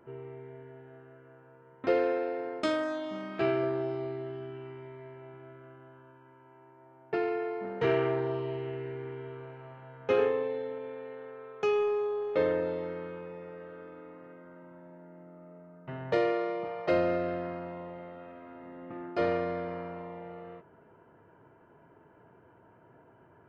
Song6 PIANO Do 3:4 80bpms
loop, rythm, Do, blues, bpm, Chord, beat, HearHear, 80, Piano